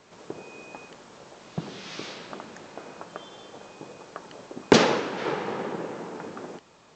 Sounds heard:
fireworks, explosion